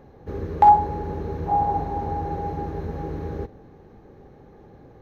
Messing around in Logic with some surround impulse responses and delay designs.
Ended up with something that sounded a bit like a submarine sonar blip.. so I added the sound of a fridge, time stretched using the flex tool and pitch adjusted and now it sounds almost real :)
Echolocation, Sonar, Submarine, Submarine-Echo